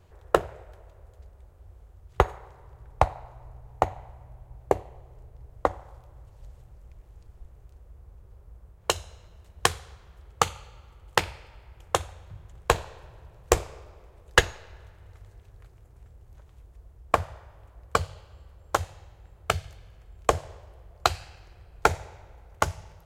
axe chopping (in the forest)
It’s two ways of recording in the forest: close and far.
And 2 areas: processed sounds and the original sound (raw).
Recorded with Zoom H6 + XYH-6 capsule, edited, equalized, normalized.
impact, forest, echo, chopping, percussion, outdoors, hit, hatchet, metal, wood, chop, reverberation, cut, tree, axe